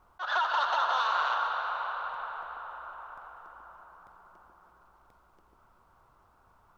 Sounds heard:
laughter, human voice